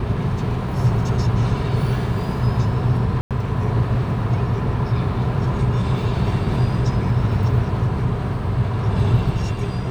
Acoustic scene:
car